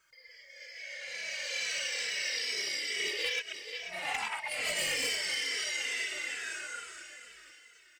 Demon Dying 1
A simple sound of a demon or paranormal creature dying or choking.
expire, die, choke, scary, horror, paranormal, ghostly, spectre, ghost, creepy, choking, evil, dying, demon, nightmare, devil, hiccup, spooky